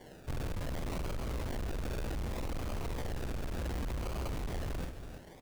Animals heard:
Hermit Warbler